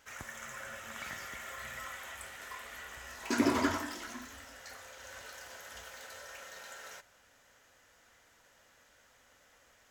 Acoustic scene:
restroom